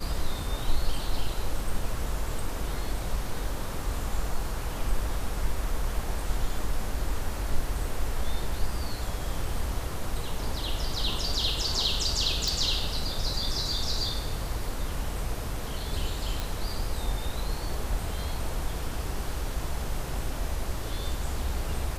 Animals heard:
Eastern Wood pewee, Hermit Thrush, Mourning Warbler, Ovenbird